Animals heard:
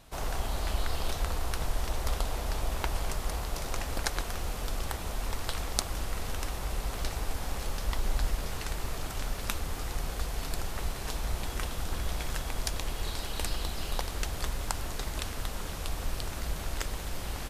Mourning Warbler, Ovenbird, White-throated Sparrow